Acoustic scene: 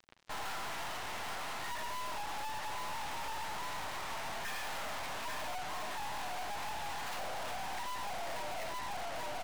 restaurant